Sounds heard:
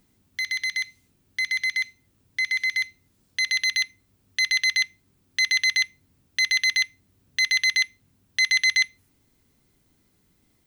alarm